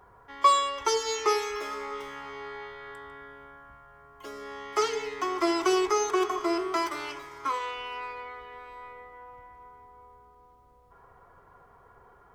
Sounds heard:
plucked string instrument, musical instrument, music